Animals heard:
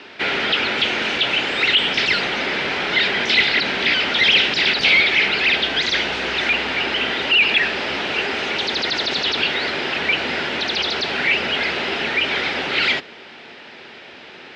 Mariqua Sunbird, White-browed Sparrow-Weaver